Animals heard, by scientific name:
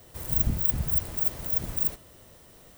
Metrioptera brachyptera